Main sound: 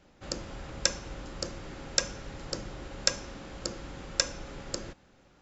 valve